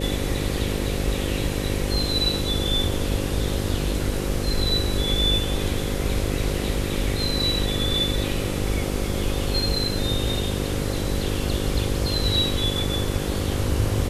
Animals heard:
Black-capped Chickadee, Northern Cardinal, Ovenbird